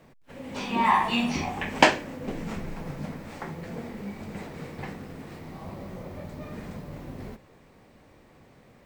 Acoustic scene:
elevator